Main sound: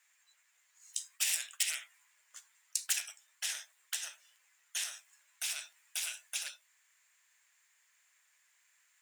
cough